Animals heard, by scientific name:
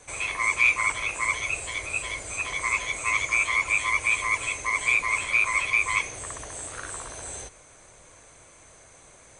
Boana albomarginata, Phyllomedusa distincta